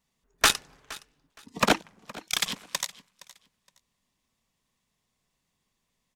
Wood Crack 2
Cracking Wood
Recorded with Zoom H4N
crack, wood, tree, cracked